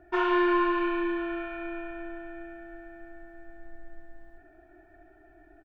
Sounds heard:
gong, percussion, musical instrument, music